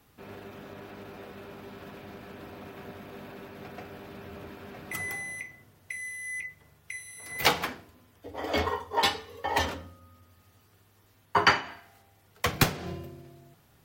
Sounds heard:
cutlery dishes, microwave